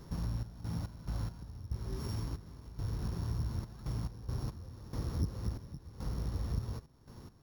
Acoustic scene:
residential area